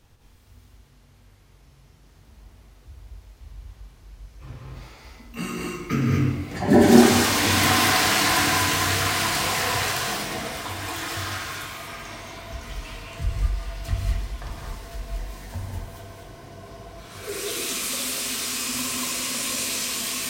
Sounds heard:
footsteps, running water, toilet flushing